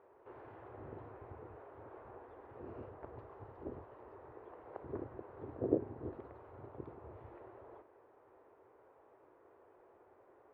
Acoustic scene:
residential area